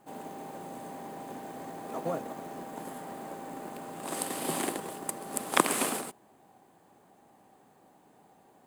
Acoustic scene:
car